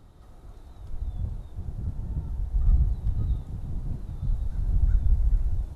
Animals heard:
Canada Goose, Red-winged Blackbird